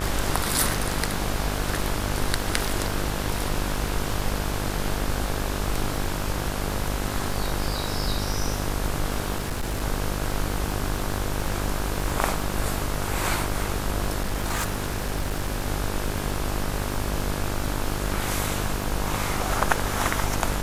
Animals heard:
Black-throated Blue Warbler